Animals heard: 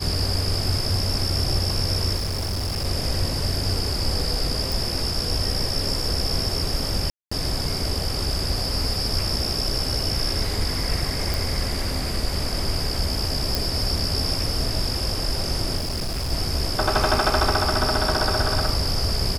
unidentified bird